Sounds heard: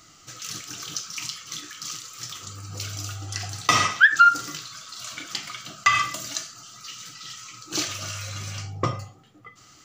cutlery dishes, phone ringing, running water